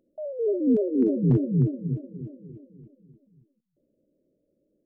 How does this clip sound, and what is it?
Created using audacity, a teleport style effect, pitch shifting lower with a tremelo, and a delay/reverb applied.
Using in an application during processing, while loading bar is building
synthesized, game